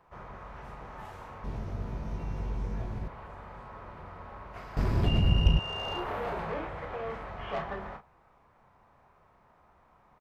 Central Line to Ealing Broadway
Recording of the train from central London out West to Ealing. Includes the recorded announcements and closing-door chimes, and the noise of the rails. Ends as the train stops at Shepherd's Bush.
london, london-underground, subway, train